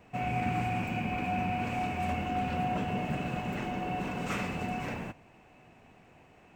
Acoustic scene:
subway